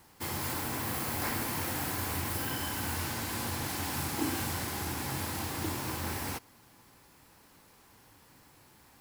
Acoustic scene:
restaurant